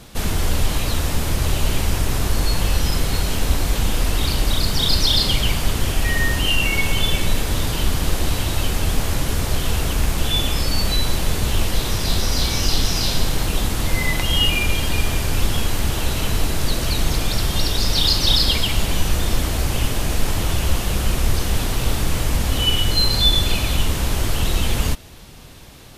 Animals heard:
Hermit Thrush, Indigo Bunting, Mourning Warbler, Ovenbird, Red-eyed Vireo